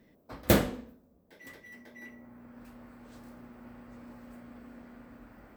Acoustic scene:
kitchen